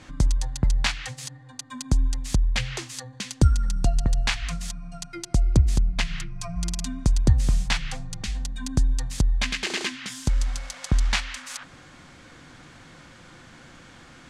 Alien Dream
effect, weird, cosmos, spaceship, groovy, music, dream, strange, edm, laser, ambient